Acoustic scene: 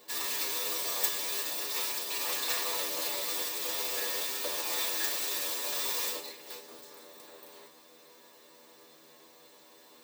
kitchen